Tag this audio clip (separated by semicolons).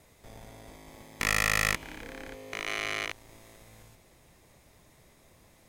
buffer; noise; sound; synth